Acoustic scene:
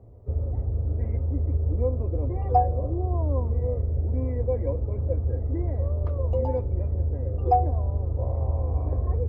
car